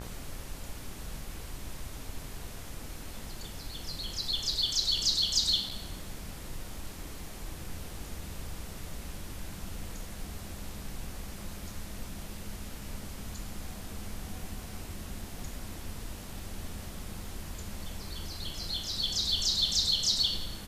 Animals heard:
Ovenbird